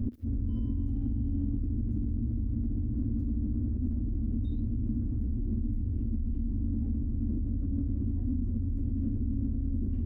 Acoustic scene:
bus